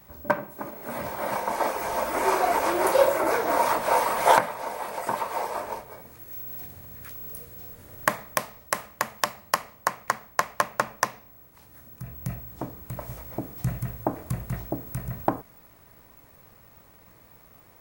Sonic Postcard AMSP Aisha Edu
AusiasMarch, Barcelona, CityRings, SonicPostcard, Spain